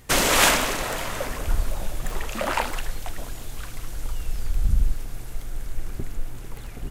POOL CANONBALL DIVE 2
-Canon-ball into backyard pool
swimming, pool, dive, canonball, diving, waves, canon, swim, splash, water, canon-ball, splashing